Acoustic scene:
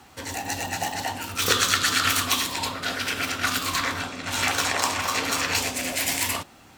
restroom